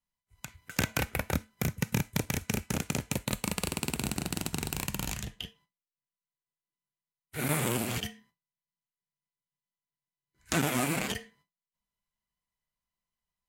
Hollow tube zipper sound
zipper, zip, plastic, along, nails, zipping, rattle, ridges, unzip, sliding